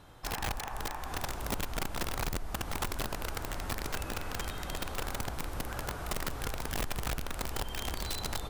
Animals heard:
Hermit Thrush, Yellow-bellied Sapsucker